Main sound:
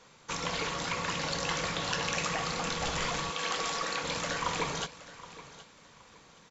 pump